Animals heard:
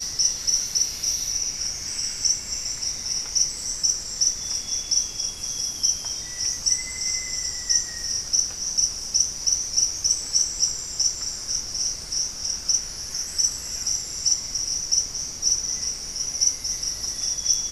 Amazonian Grosbeak, Black-faced Antthrush, Buff-breasted Wren, Cinnamon-throated Woodcreeper, Thrush-like Wren